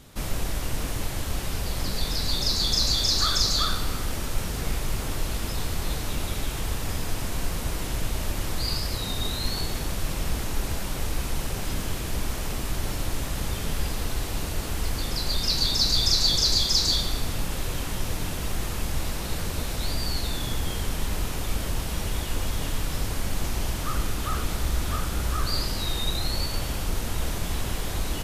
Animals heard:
American Crow, Eastern Wood pewee, Mourning Warbler, Ovenbird, Veery